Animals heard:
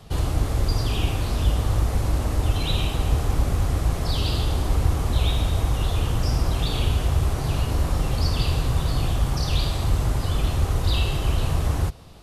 Red-eyed Vireo